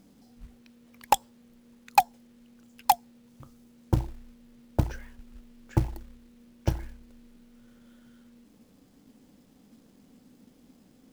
goat hooves crossing a bridge.
Goats, Stories, Three-Billy-Goats-Gruff